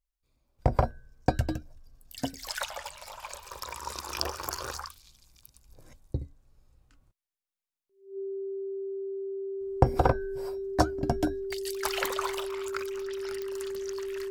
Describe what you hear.
Pouring Coffee (Several Times)
pour, cup